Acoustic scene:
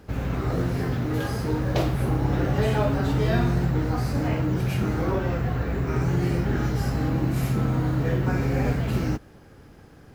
cafe